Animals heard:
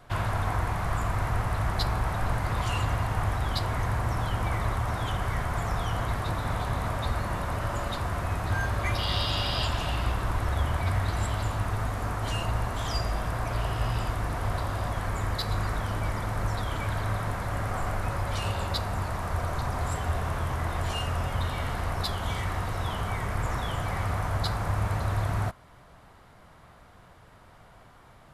Common Grackle, Northern Cardinal, Red-winged Blackbird